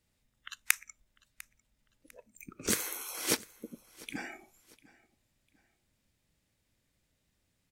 Just the simple sound of a can of beer being opened before taking a drink.